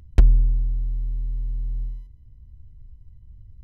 CS-15bd1
The Yamaha CS-15 is analog monosynth with 2 VCO, 2 ENV, 2 multimode filters, 2 VCA, 1 LFO.